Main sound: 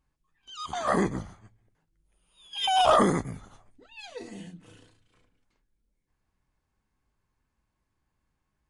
horse neigh